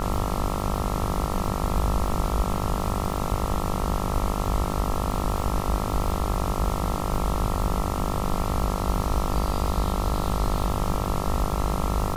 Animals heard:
Ovenbird